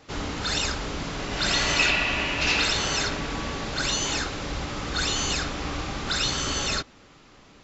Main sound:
slide rail